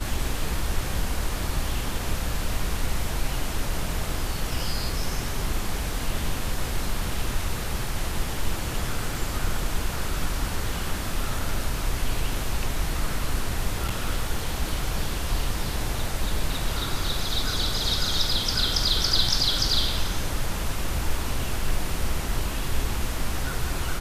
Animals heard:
American Crow, Black-throated Blue Warbler, Blackburnian Warbler, Ovenbird, Red-eyed Vireo